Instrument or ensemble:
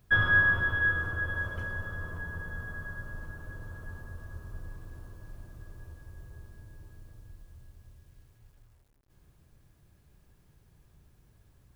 grand piano